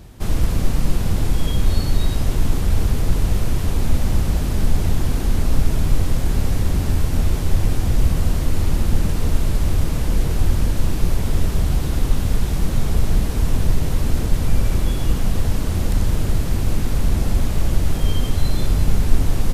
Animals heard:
Hermit Thrush